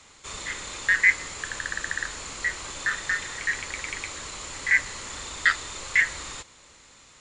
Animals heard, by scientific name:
Boana bischoffi